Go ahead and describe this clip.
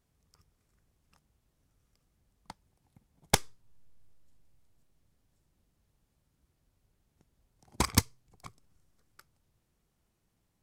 wuc front glass vry close open close open
Opening, closing and clumsily opening the front glass of a wind-up clock. Manual system.
close-up, wind-up